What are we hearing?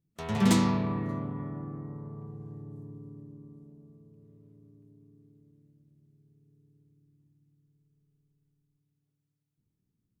Flamenco Open Strings 2
Flamenco guitarist plays the open strings.
strings, chord, stereo, acoustic-guitar, instrument, nylon-strings, open-strings, flamenco